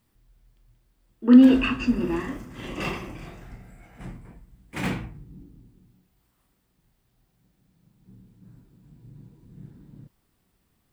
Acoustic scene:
elevator